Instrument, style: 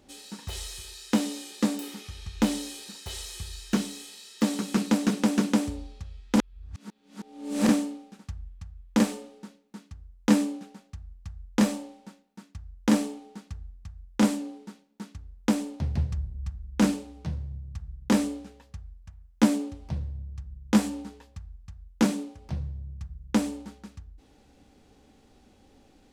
drum kit, funk